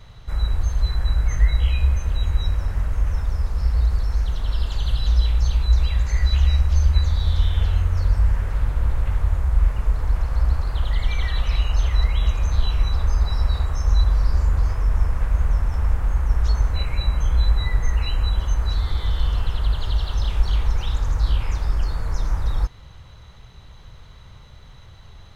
...well, the title says it all...not very exciting...but I uploaded the track anyway, as the location and the wonderfull spring weather were just right. Shure WL183 microphones, FEL preamp into Olympus LS-10.